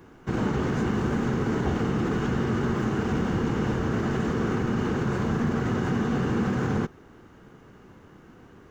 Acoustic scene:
subway